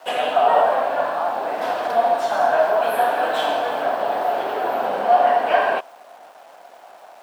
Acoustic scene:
subway station